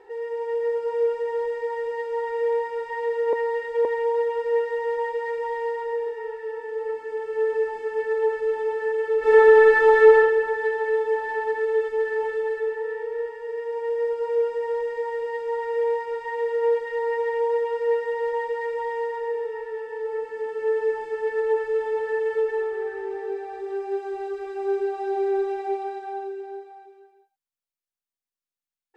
vocal-3c-72bpm
A female vocal.